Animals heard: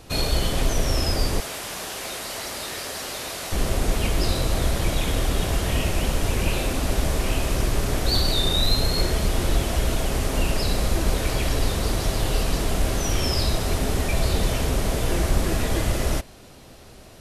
Eastern Wood-Pewee, Red-winged Blackbird, unidentified bird